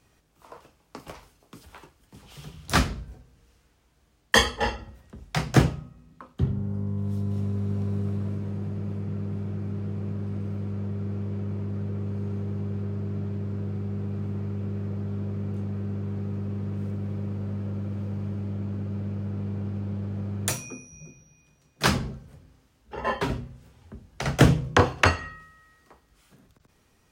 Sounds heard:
cutlery dishes, footsteps, microwave